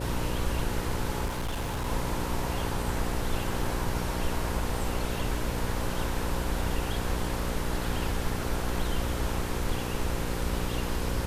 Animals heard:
Red-eyed Vireo